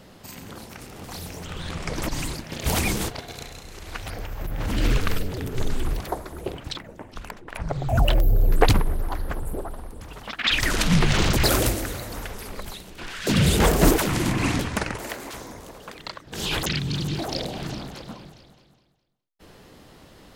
what if you could plant a pair of bionic ears on a chain of dust particles in the air and amplify that? this is a sound collage attempt to simulate the hearing-view of dust particles while they're being lifted and blown by the wind. done mainly with various spectral transformations of pinknoise, feedback and contact-mic recordings. sound sources were processed with granular time-stretching, spectral filtering, spectra-multiplication, reverb and pitch shifting.
processed, field-recording, competition, wind, feedback, granular